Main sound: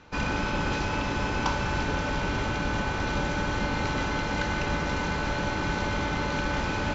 pump